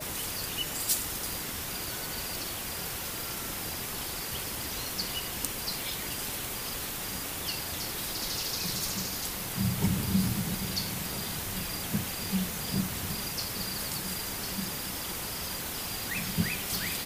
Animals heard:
Mariqua Sunbird, Slate-colored Boubou